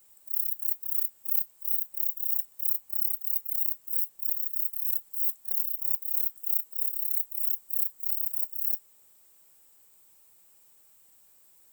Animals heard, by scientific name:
Platycleis sabulosa